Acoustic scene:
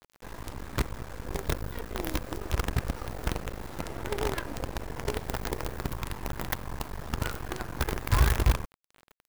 park